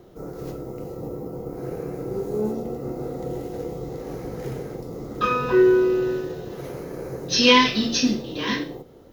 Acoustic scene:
elevator